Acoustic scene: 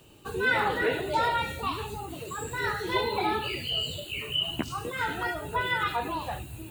park